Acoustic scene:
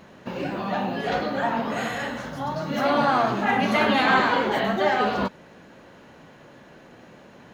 crowded indoor